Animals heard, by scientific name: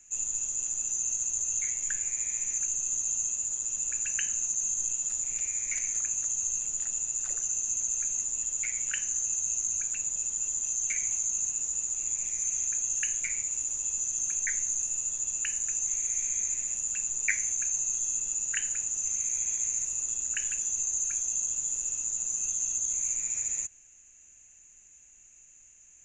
Leptodactylus podicipinus, Pithecopus azureus